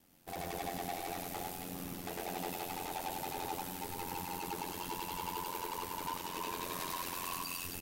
I made a great impersonation of the grudge when she is angry using adiomass and my own VOICE! I thought it was a good idea since i had figured out how to make that sound a LONG time ago (like 2 months or something) the scream you may hear at the end was me breathing out but because i added 250% more gain over and over again i ended up sounding like i met the "grudge". Good for horror movies and possibly a Grudge 2 (although i already saw the old grudge 2 this would be a remake.)
spEeEeEeEen